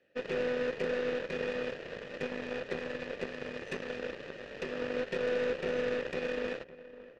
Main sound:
slide rail